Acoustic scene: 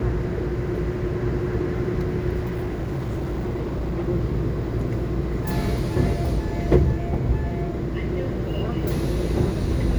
subway